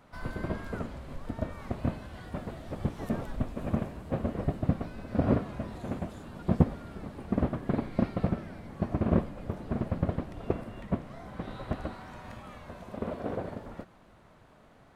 GORAZD 0271 tamagawa hanabi
Commemoration of the peace treaty fireworks on Tamagawa River. Public waiting for fireworks, gasping when they starts. Children talks and people happily scream. Recorded at August 15th 2014 19:30 on Tascam DR-40 with self made wind shield, manual level. Excerpt from half an hour long recordings.
ambiance, fire-works, people